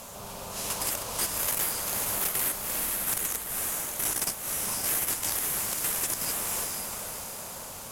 mysound Regenboog Aiman
Sounds from objects that are beloved to the participant pupils at the Regenboog school, Sint-Jans-Molenbeek in Brussels, Belgium. The source of the sounds has to be guessed.
Jans, Brussels, Regenboog, Sint, Molenbeek, mySound, Belgium